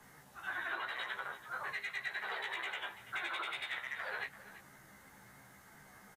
Frogs in summer, river Yauza (Moscow region). Recorded by me with Jiayu G4.